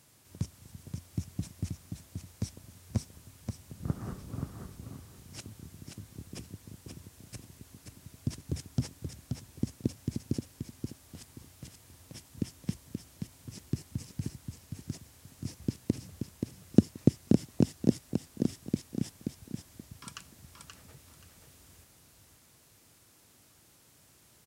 Me tapping a series of objects on a block of heavy, toothy paper. A pencil eraser, metal nail file, empty straw wrapper, a metal hole-punch, and a crinkled wadded up paper.